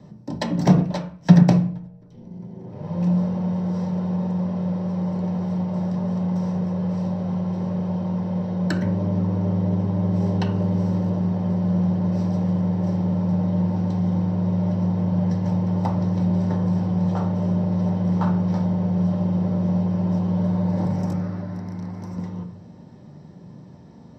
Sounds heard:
footsteps, light switch, microwave